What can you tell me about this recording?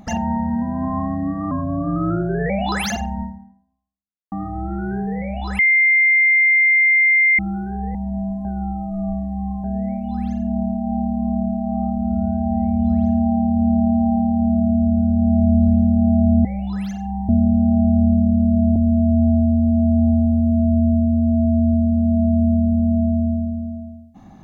Dying Pad Evolved
Using 4ms SMR.